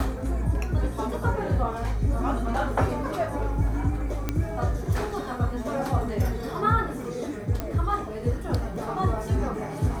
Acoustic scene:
cafe